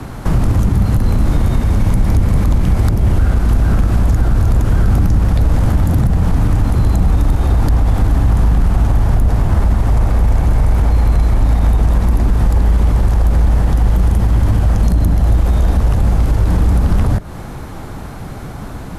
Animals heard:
American Crow, Black-capped Chickadee, unidentified bird